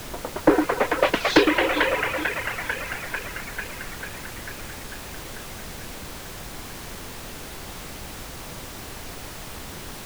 loop filtrator2
filtered percussion loop with fx